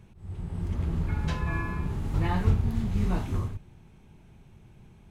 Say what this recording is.
INT-prististanice
Noise of trams in the city.
city, station